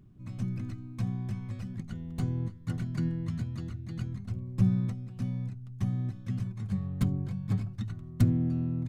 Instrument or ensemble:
acoustic guitar